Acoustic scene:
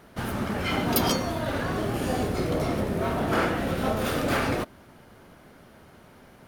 crowded indoor